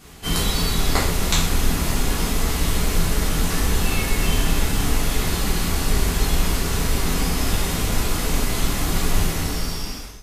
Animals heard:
Black-throated Green Warbler, Hermit Thrush